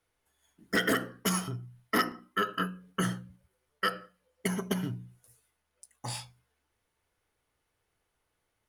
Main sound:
throat clearing